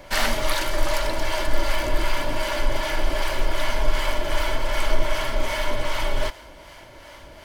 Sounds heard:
toilet flush, domestic sounds and home sounds